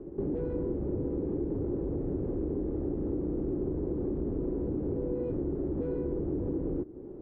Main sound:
slide rail